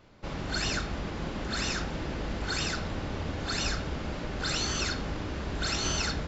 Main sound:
slide rail